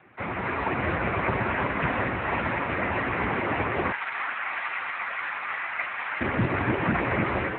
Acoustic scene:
park